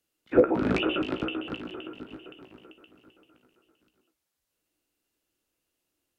raspy vocal texture that fades out as a slow square lfo modulates the filter width. elektron sfx60's VO VO-6 machine. this sound is soloed from 060102yohaYohLoop128steps117bpmMulch